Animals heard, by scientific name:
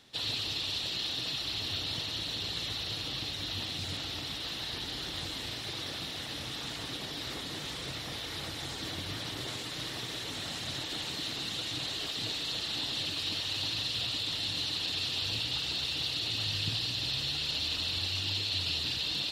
Henicopsaltria eydouxii